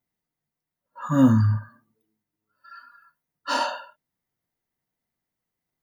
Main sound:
sigh